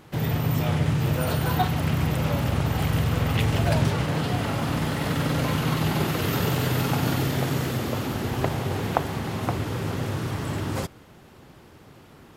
Tokyo - Hiroo street
Walking down the main street in Hiroo on a Saturday afternoon in May 2008. Recorded on a Zoom H4 and is unprocessed apart from a low frquency cut and minor volume automation. General street atmos, footsteps, passing traffic, voices etc.
field-recording, hiroo, japan, japanese, street, tokyo, traffic, voice